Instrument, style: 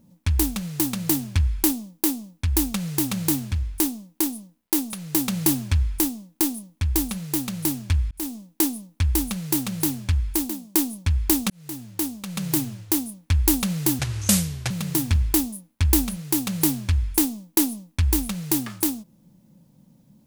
drum kit, afrocuban